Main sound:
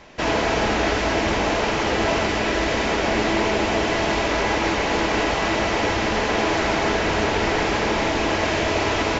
fan